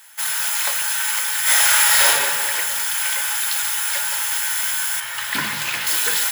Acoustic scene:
restroom